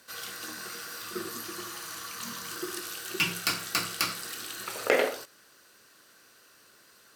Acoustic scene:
restroom